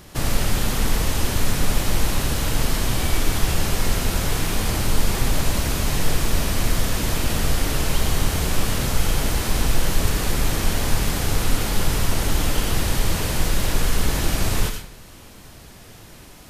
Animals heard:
Red-eyed Vireo